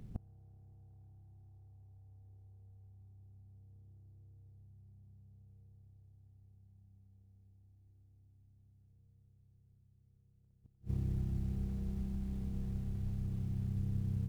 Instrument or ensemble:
grand piano